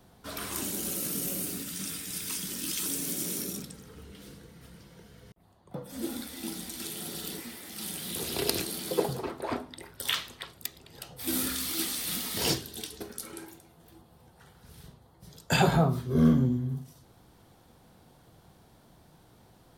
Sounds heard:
running water, toilet flushing